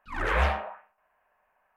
Teleport Morphy
Teleport with a morphy feel into warp zones. All of these were created from scratch and layered using various tools inside Pro Tools as well as old keyboards - also Ableton and Surge